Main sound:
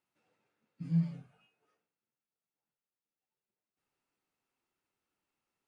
sigh